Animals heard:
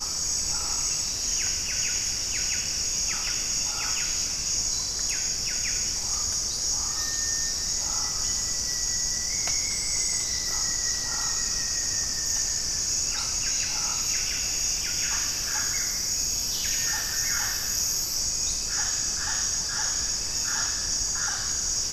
Buff-breasted Wren, Pygmy Antwren, Rufous-fronted Antthrush